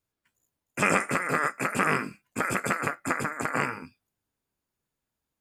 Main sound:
throat clearing